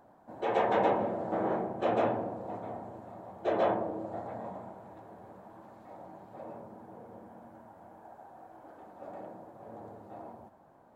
Contact mic recording of the Golden Gate Bridge in San Francisco, CA, USA from the west surface of the east leg of the north tower (Take 02). Recorded October 18, 2009 using a Sony PCM-D50 recorder with Schertler DYN-E-SET wired mic.